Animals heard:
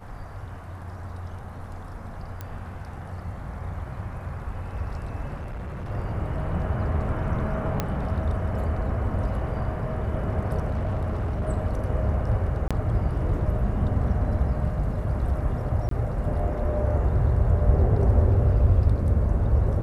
Tufted Titmouse